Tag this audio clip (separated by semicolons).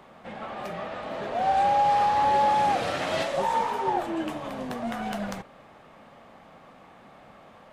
car; h4; field-recording; f; zoom; revving; horsepower; formula-one; pulse-rate; vroom; howl; fast; racing; rapture; 1; formula-1; engine; accelerating; f1; battle; exciting; sound; noise